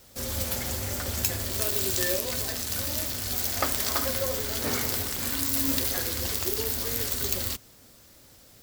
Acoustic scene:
restaurant